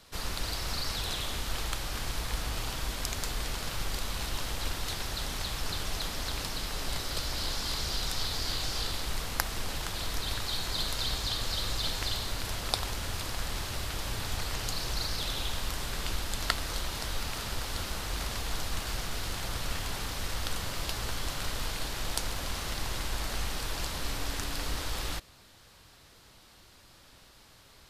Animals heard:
Mourning Warbler, Ovenbird